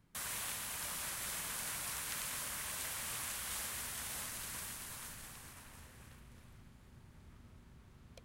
Day Fountain Stopping
Field recording of a water fountain stopping during the day.
day, field-recording, fountain, stopping, water